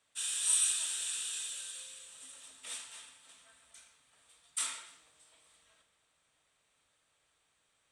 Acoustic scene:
cafe